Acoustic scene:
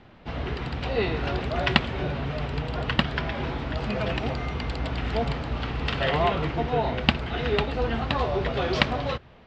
crowded indoor